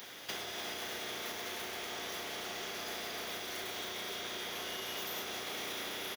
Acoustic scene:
subway